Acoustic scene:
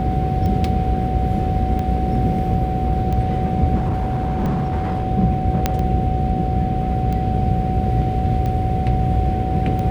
subway